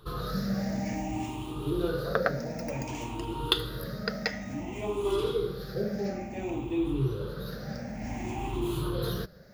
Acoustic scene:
restaurant